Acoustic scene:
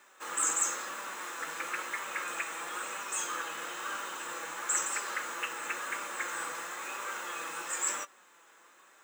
park